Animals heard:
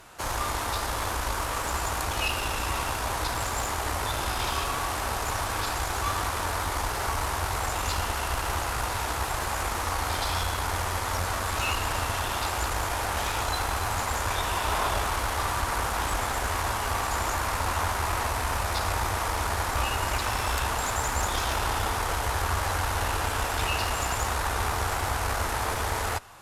Black-capped Chickadee, Common Grackle